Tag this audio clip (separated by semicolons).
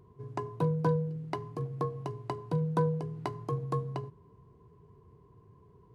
asian; drum; h4; japan; percussion; ranad; sample; tokyo; xylophone; zoom